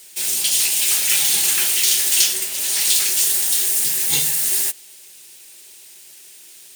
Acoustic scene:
restroom